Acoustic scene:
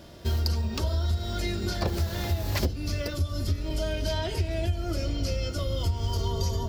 car